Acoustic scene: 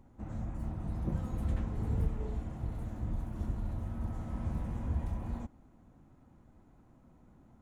bus